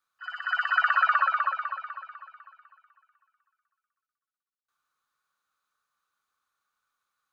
Out of sheer boredom, I created an alien abduction sound from a single glockenspiel sample.
spaceship, fiction, galaxy, space, ufo, sci-fi, science, abduction, robot, alien, game, artificial